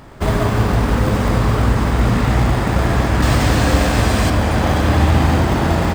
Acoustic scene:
street